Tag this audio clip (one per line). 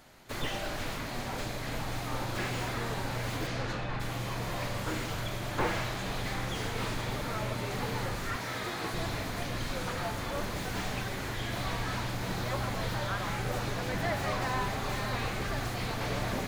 store
environmental-sounds-research
indoors
inside